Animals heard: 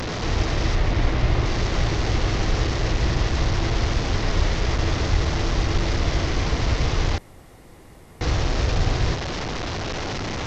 Wood Thrush